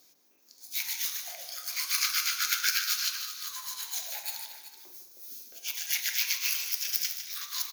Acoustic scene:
restroom